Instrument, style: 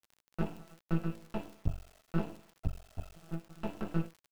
drum kit, neworleans